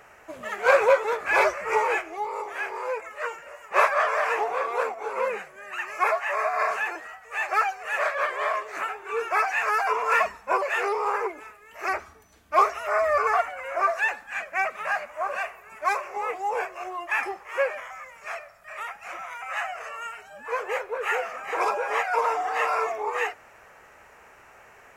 Koirat, vetokoirat, haukkuvat ja ulisevat / Dogs, sled dogs, barking and howling, Siberian Husky
Siperianhusky, lauma koiria haukkuu ja ulisee ennen lähtöä, ulvoo ulkona.
Paikka/Place: Suomi / Finland / Espoo, Hanasaari
Aika/Date: 28.02.1987
Dog, Winter, Animals, Tehosteet, Suomi, Field-Recording, Koira, Yleisradio, Talvi, Finnish-Broadcasting-Company, Soundfx, Sled-dog, Finland, Yle, Vetokoira